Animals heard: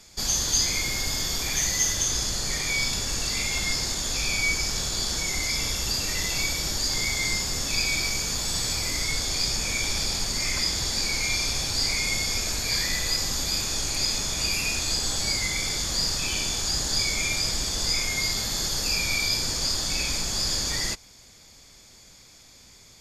Hauxwell's Thrush, unidentified bird